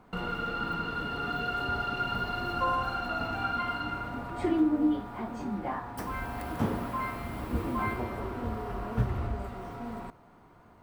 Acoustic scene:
subway